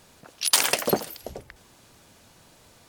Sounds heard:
shatter, glass